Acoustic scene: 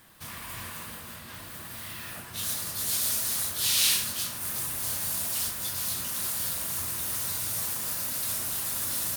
restroom